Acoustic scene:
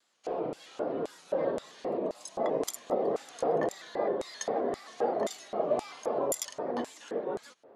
restaurant